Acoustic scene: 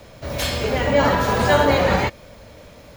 cafe